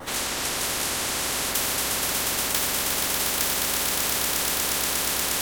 Late Night Car Drive
Sound recorded while on a night family drive.....
RoadSFX, driving, engine, vehicles, vehicle, Field, car, nightroad, night, SFX, recording, nighttime, drive, automobile